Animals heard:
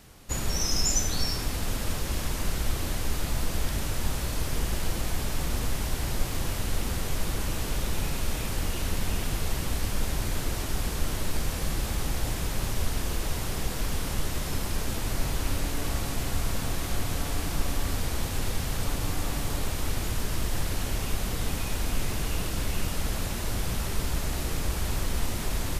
Black-throated Green Warbler, Brown Creeper, Scarlet Tanager